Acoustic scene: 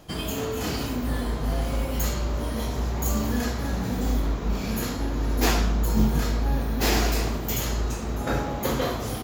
cafe